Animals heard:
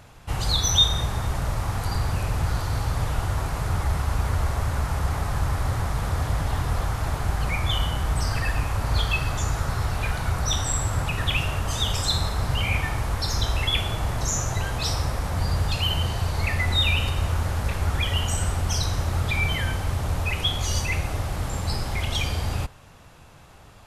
Gray Catbird